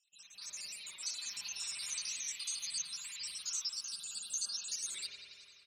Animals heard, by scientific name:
Neotibicen pruinosus